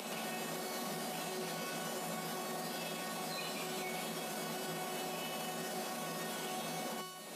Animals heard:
Blue Jay, Red-eyed Vireo